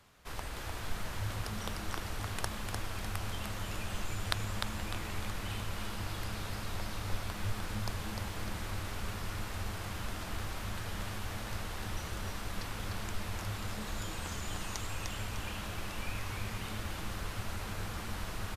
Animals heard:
American Robin, Blackburnian Warbler